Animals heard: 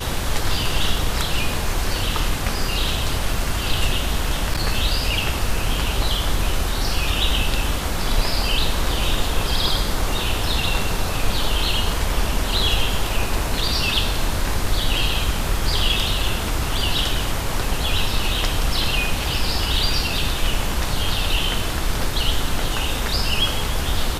Red-eyed Vireo